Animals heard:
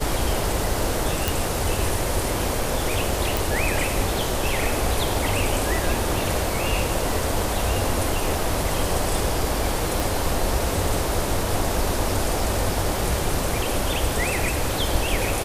Black-headed Grosbeak